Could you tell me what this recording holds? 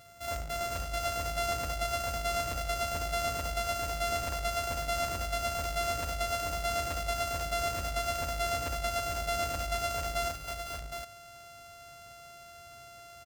This is my own composition. Made with free samples from the internet, made loops with it, and heavy processing through my mixer and guitaramp, and compressor.
beat, loop, hard, distortion, techno